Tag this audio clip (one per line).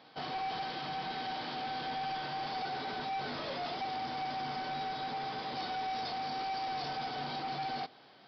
equipment
field-recording
machine
plumber